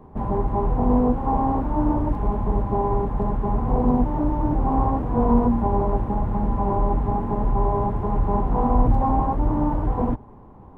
The musical road outside Lancaster, California. recorded in main body of car.